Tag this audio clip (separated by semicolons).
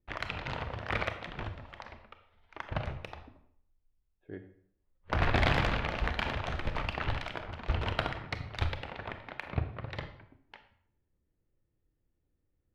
over; tarp; bag; bodybag; pull; plastic; body